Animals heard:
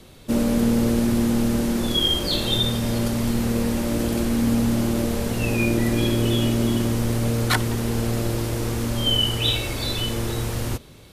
Hermit Thrush